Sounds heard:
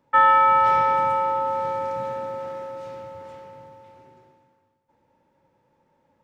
church bell, percussion, musical instrument, music, bell